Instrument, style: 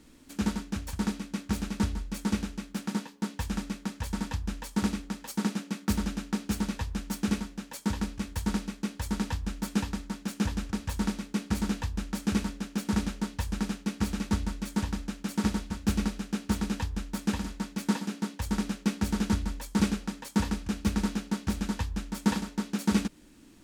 drum kit, latin